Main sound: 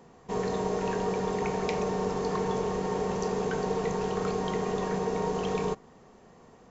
pump